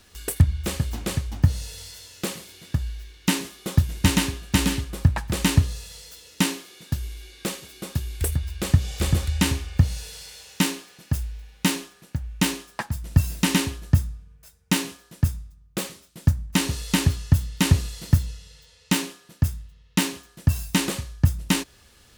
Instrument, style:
drum kit, funk